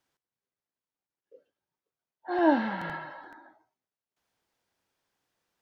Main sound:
sigh